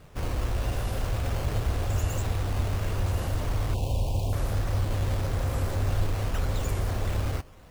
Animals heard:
Black-capped Chickadee